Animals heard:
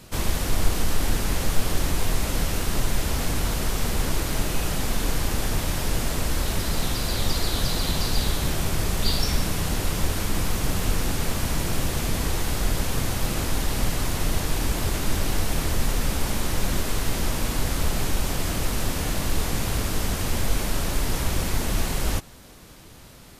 Acadian Flycatcher, Ovenbird